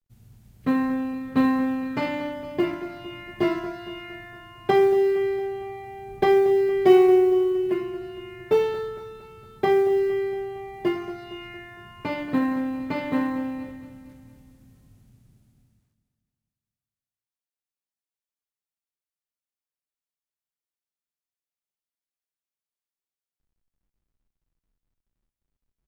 piano played badly
What an early piano student might sound like when playing a new piece of music - Recorded with a Sony ECM-99 stereo microphone to SonyMD (MZ-N707)
piano, student